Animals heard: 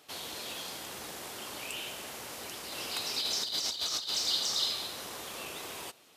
American Robin, Great Crested Flycatcher, Ovenbird, Red-eyed Vireo